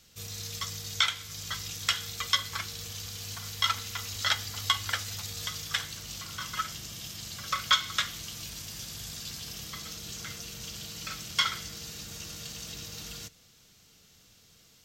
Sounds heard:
cutlery dishes, running water